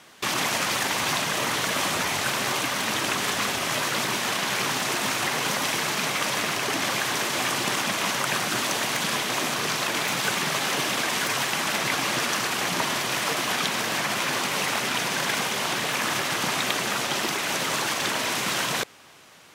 A brook near my home.
I like it’s sound but not easy to record.
But here I try again with my Zomm F4 and Sennheisser MKE 600.
I did some adjustments with an equalizer and I'm happy with resault so far. But I'm not completely convinced, maybe I'll try again sometime later :
Zomm F4 and Sennheisser MKE 600